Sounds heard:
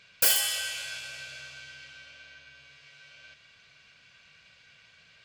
hi-hat, cymbal, percussion, musical instrument, music